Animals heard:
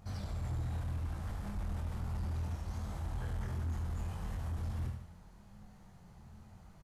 Common Yellowthroat